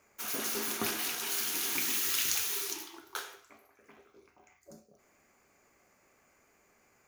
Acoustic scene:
restroom